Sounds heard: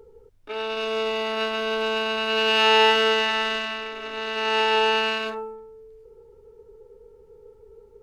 bowed string instrument, musical instrument, music